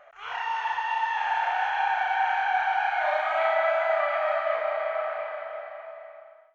mujer hombre lobo
Voice edit, female to wolf
Horror, Scary, SFX, Sound-Design, studio, Suspense